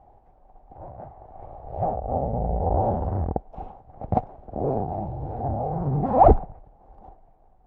Zipping up my bookbag
backpack, bag, unzip, zip, zipper